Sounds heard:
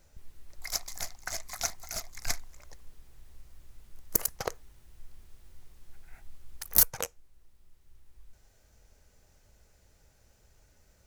liquid